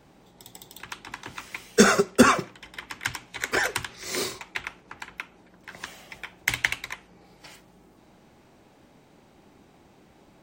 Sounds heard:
keyboard typing